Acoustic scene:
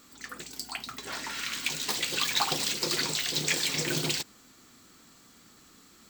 kitchen